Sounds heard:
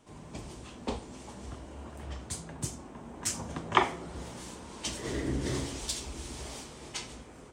footsteps, light switch